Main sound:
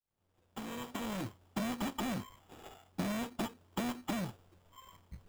throat clearing